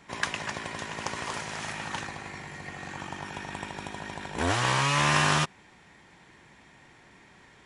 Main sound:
chainsaw